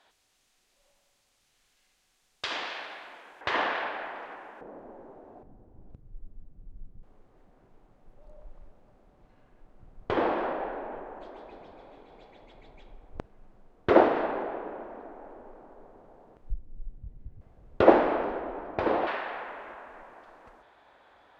Shots in the woods
Recorded while hiking Ten Mile Creek in Hume, CA,on September 4th 2014 you can barely hear the man yell "pull" before the gunshots from far away. This sound was recorded on a hand held digital recorder and has not been edited at all.
gun, shoot, shot, shotgun, shots, weapon